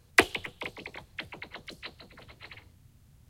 Ice Hit 8
break, ice-crack, foley, melt, crack, ice